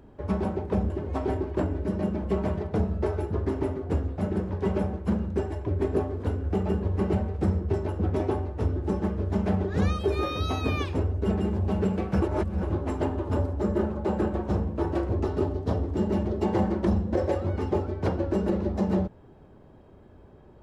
Sommersonnenwende Glastonbury Tor
We are to the Summer Solstice on Tor Hill, in Glastonbury